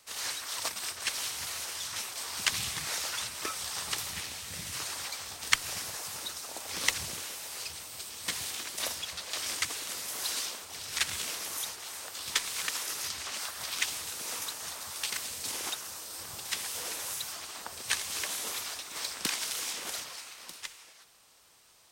Hiihto, sukset, luisteluhiihto / Cross-country skiing, freestyle, fibreglass skis
Hiihtoa luistellen, vapaalla tyylillä, lasikuitusuksilla leudossa pakkasessa.
Paikka/Place: Suomi / Finland / Lohja
Aika/Date: 09.01.1989
Cold, Field-Recording, Finland, Finnish-Broadcasting-Company, Lumi, Pakkanen, Snow, Soundfx, Sports, Suomi, Talvi, Tehosteet, Urheilu, Winter, Yle, Yleisradio